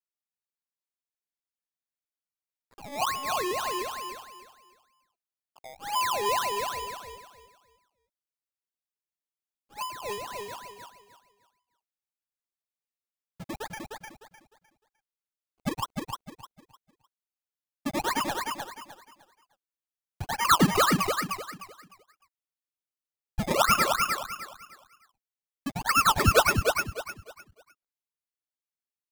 Common Loon. MacDonald Lake, Pierre Grey's Provincial Park, Alberta, Canada. Zoom F8n, Wildtronics Parabolic microphone. Mono. Recorded July 8, 2021